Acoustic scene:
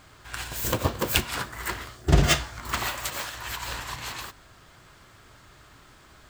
kitchen